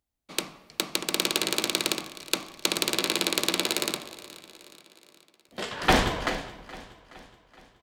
Old Door
Sounds from an old creaky door.
closing, creak, creaking, creaky, door, hinge, hinges, squeak, squeaking, squeaky